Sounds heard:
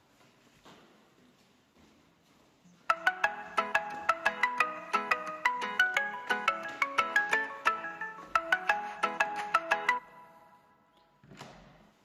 door open close, footsteps, phone ringing